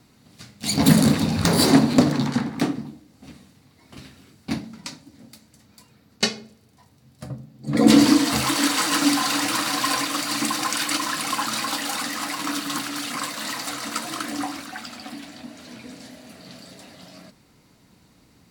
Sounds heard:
door open close, footsteps, toilet flushing